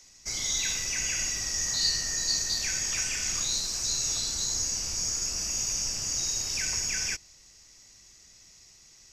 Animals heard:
Buff-breasted Wren, Pygmy Antwren, Rufous-fronted Antthrush